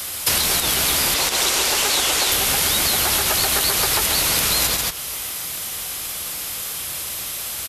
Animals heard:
Erckel's Francolin, Eurasian Skylark